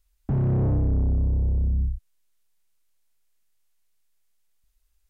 made with vital synth
bass, kick, beat, hard, drum